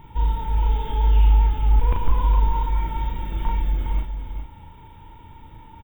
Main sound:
mosquito